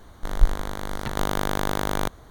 Electric buzz sound